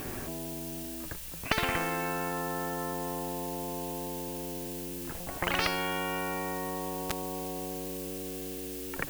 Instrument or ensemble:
electric guitar